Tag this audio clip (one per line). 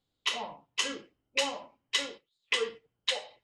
Sample
Release
Stiks
Record
Livedrums